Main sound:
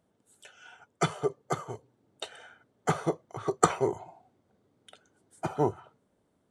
cough